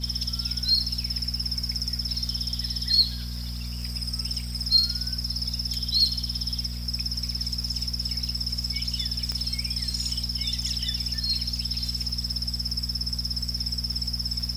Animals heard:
Fork-tailed Drongo